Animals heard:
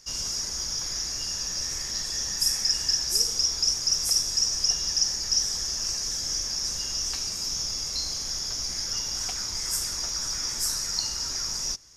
Amazonian Motmot, Buff-throated Woodcreeper, Gray Antbird, Hauxwell's Thrush, Thrush-like Wren